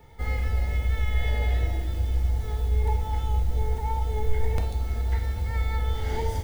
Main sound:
mosquito